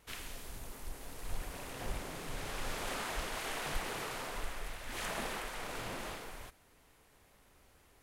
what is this
Southsea shore. Recorded with Zoom H4n
lapping, water